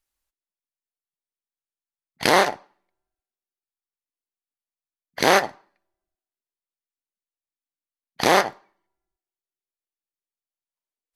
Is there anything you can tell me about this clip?
Impact wrench - Start 4
Unbranded impact wrench started four times in the air.
motor, pneumatic, pneumatic-tools, tools, work